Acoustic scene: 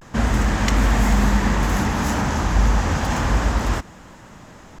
street